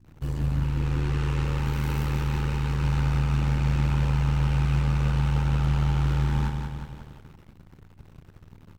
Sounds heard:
microwave